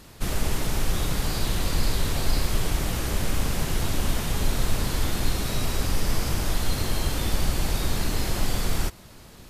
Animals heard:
Common Yellowthroat, Winter Wren